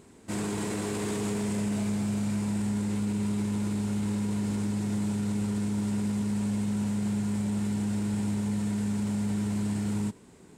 Recorded inside a propellor plane when we were still ascending (and flew through clouds) Sound is slightly different than ambience 2